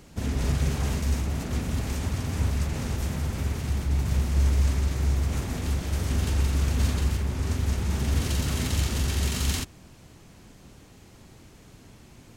Riding an elevator at a construction site in Moscow, up & down (stereo MS decoded)
Riding an workers utility elevator at a huge construction site in Moscow, up & down, with a stop to let in some workers. A bit of elevator-operator's & worker talk is also there.
MS stereo recording made with Sennheiser MKH-418S & Sound Devices 788T - decoded to plain stereo.